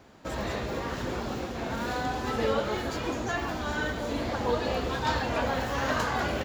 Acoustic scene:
crowded indoor